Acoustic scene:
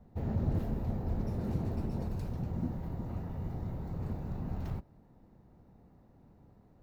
bus